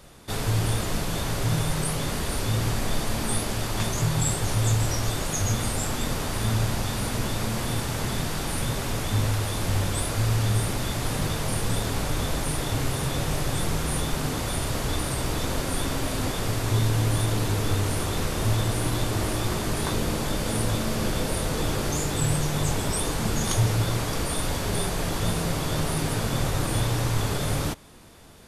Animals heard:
Chestnut-capped Brushfinch